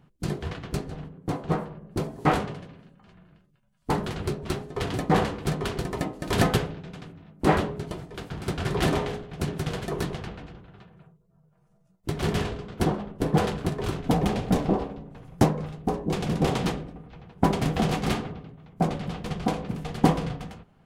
Duct impacts
Shaking and banging a large empty metal box.